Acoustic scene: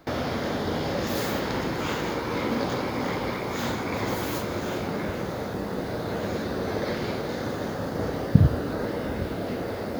residential area